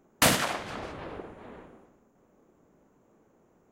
Shotgun Shot 03
Shotgun shot!
If you enjoyed the sound, please STAR, COMMENT, SPREAD THE WORD!🗣 It really helps!
no strings attached, credit is NOT necessary 💙
Gun, Weapon, Trenches, Fire, Shoot, Cinematic, Film, Hunt, Target, Warfare, Attack, Firing, Game, Shot, Shotgun